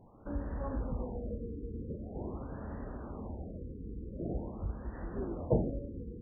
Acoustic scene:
residential area